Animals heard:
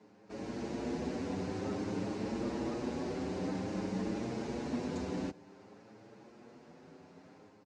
Canada Goose